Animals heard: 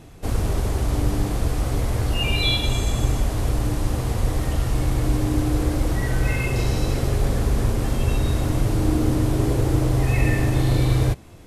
Wood Thrush